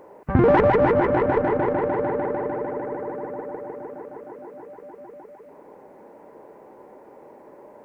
Delayed guitar harmonics
analog, bloop, delay, guitar, loop